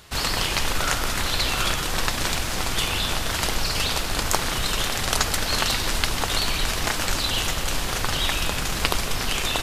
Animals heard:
American Crow, Red-eyed Vireo